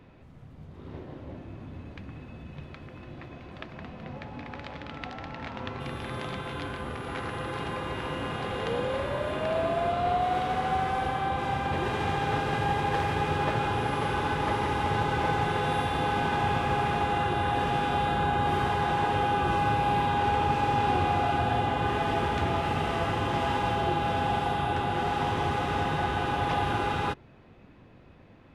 BS Sirens and horns 01.08.2015
Powerful sound of sirens and horns from 71st anniversary of Warsaw Uprising
Recorded with Zoom H4n + Rode mic.
air-raid, alarm, danger, end-of-days, horns, sirens, war, warning, Warsaw-Uprising